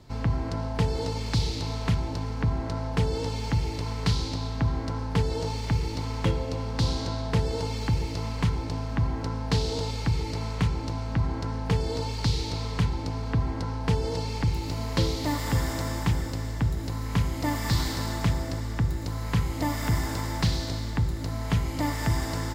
"Level2" Track loop
Synths:Ableton live,Slenth1,Bizune.